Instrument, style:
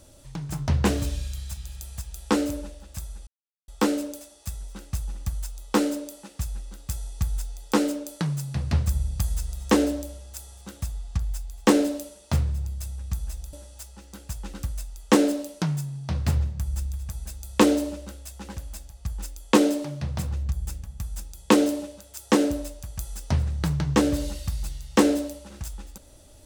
drum kit, afrocuban